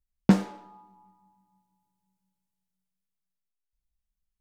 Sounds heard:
drum, percussion, musical instrument, music